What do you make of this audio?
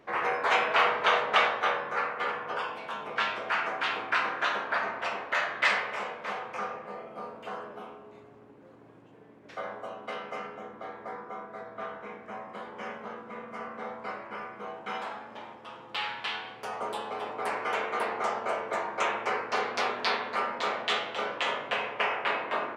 Ambiente - golpes de obra 2
Environment from workers arranging things...
MONO reccorded with Sennheiser 416
beats, workers